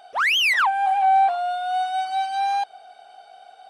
A few notes from a flute were transformed using the HPS model with frequency stretching. A sci-fi 'spaceship' sound is produced.
flute, mono